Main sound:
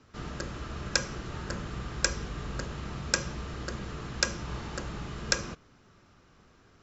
valve